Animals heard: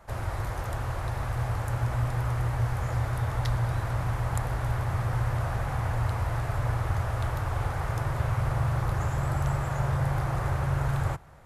Black-capped Chickadee